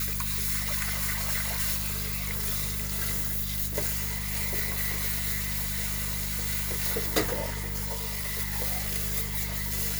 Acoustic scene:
kitchen